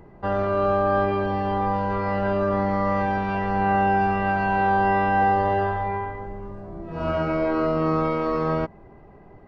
Beware! The heavenly horns are sounding! All those hear should have fear!
Created using a European Police Siren sound clip from the Mixcraft 5 library. Created on 9/10/16 Mixcraft 5 was also used to slow the sounds and alter the pitch and reverb.
heavenly, horns, apocalypse